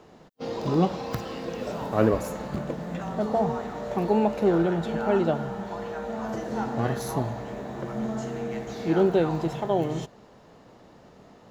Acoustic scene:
cafe